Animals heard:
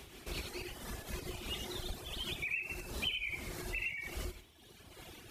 American Robin, Red-eyed Vireo, Wood Thrush